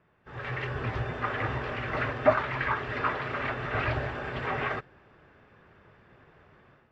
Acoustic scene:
kitchen